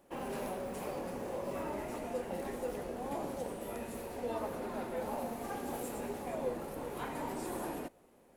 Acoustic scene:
subway station